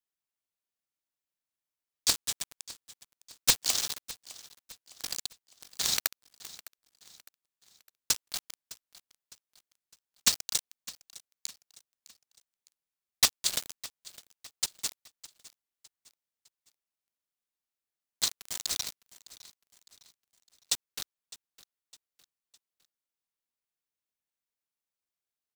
Pine cones dropping and landing on a bed of pine needles. This recording was made on a windy day, so there is some background "whooshing" wind; all in all, I think these pine cones softly landing on the needles can be put to good use.
Recording made with my Zoom H4N recorder, with a Rode NTG-2 shotgun microphone. For this recording I literally wanted to get as close as I could, so I placed the shotgun microphone on the ground and carefully let the pine cones fall as close to the microphone as possible, but without hitting it. *Not easy to do. I did edit out some of the direct hits!
Enjoy, and if you ever get the chance to spend a warm afternoon in the peace of a thick stand of pines, you should.